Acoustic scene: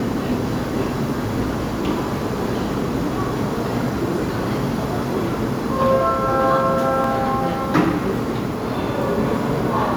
subway station